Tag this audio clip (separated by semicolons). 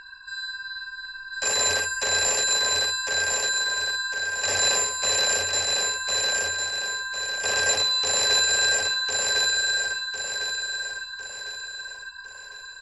GPO; 80s; 60s; analogue; office; post; phone; Landline; retro; 70s; 746; telephone